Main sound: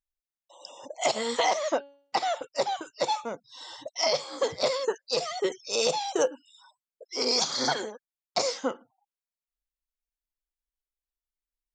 cough